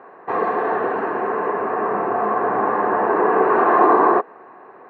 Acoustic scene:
street